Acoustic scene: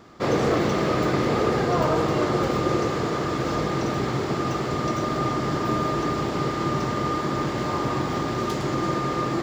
subway